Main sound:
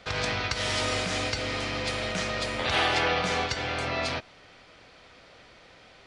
laughter